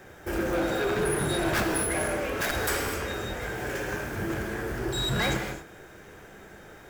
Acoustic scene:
subway station